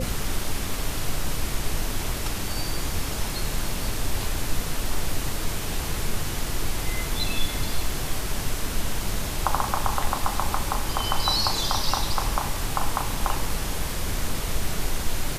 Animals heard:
Chestnut-sided Warbler, Hermit Thrush, Yellow-bellied Sapsucker